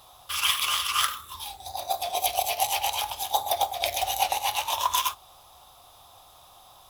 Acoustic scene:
restroom